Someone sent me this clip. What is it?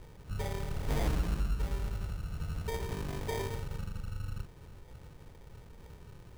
Battub Clanking v2
made of two Sounds:
1.Hitting bathtub inside and outside with my Fist, recorded with a ultra cheap microphone Unit of my MP3 Player.
2. Simple Synth
+ Reverb
bathtub, eerie, metallic, clanking